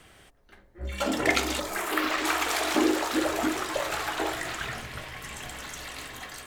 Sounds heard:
toilet flush, domestic sounds and home sounds